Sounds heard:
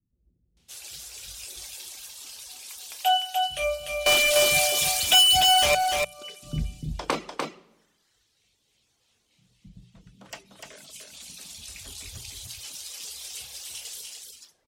bell ringing, door open close, running water